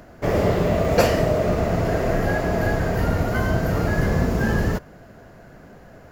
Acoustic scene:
subway